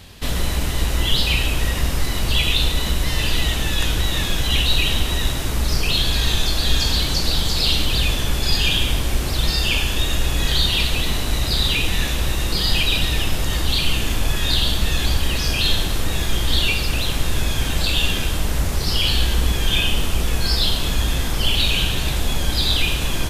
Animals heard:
Blue Jay, Ovenbird, Red-eyed Vireo